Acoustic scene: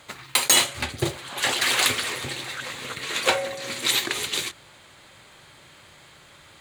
kitchen